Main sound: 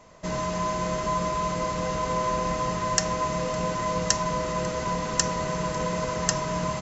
valve